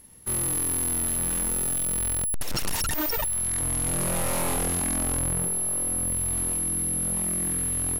Raw data from programs on my computer thrown into audacity